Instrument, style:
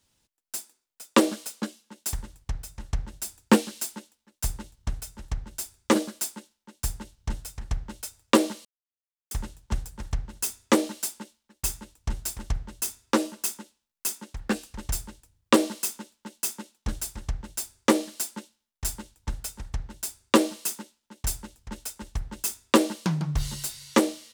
drum kit, hiphop